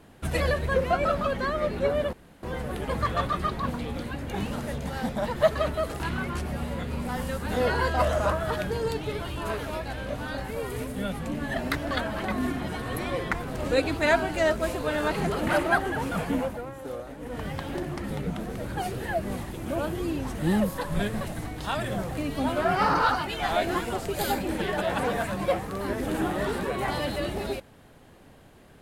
gratiferia quinta normal sab 23 jul 06
cl, trade, gratiferia, people, market, outdoor, normal, festival, field, fair, park, quinta